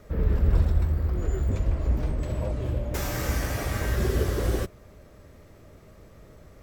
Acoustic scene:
bus